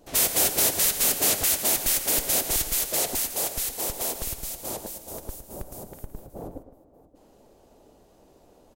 A noise falling.
Ambiance, Ambience, Ambient, AmbientPsychedelic, Atmosphere, Cinematic, Falling, FX, Noise, Processed, Sci-fi, Trance